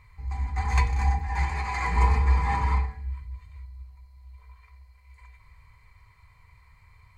A contact mic attached to a bird feeder made that is made out of three plates